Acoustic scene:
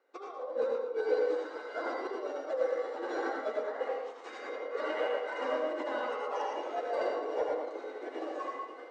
residential area